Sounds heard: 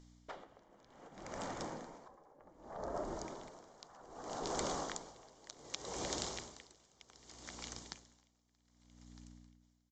thunder, rain, water, thunderstorm